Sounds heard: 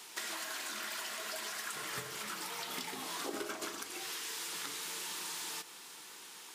tap, chatter, toilet flush, gurgling, human group actions, domestic sounds and home sounds, water